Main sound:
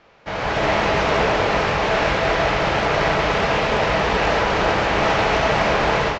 fan